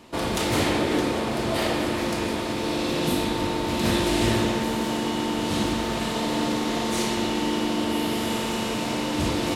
industrial hall plastic processing modeling injection machine